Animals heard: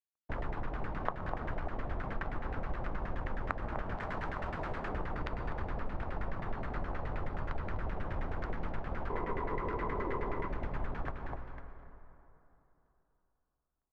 Winter Wren